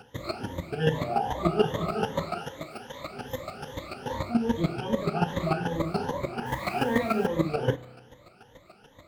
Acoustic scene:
restaurant